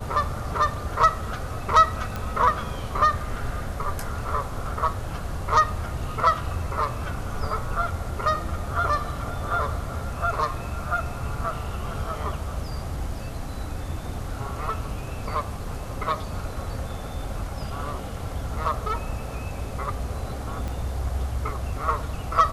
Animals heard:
Black-capped Chickadee, Blue Jay, Canada Goose, Tufted Titmouse